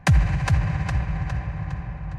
De-tuned single kick sound in FLStudio applied effects delay and chorus